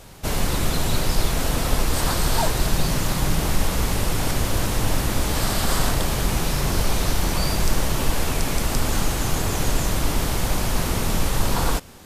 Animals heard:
American Redstart, Black-throated Green Warbler, Magnolia Warbler